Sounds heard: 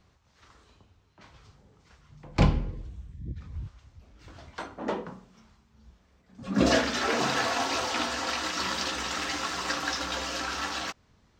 door open close, footsteps, toilet flushing